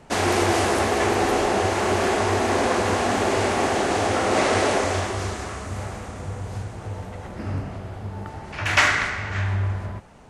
zoo bathroom
Walking through the Miami Metro Zoo with Olympus DS-40 and Sony ECMDS70P. Inside a bathroom.